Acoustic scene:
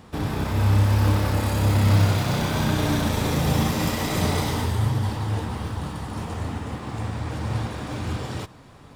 residential area